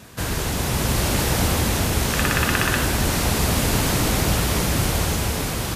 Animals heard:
Downy Woodpecker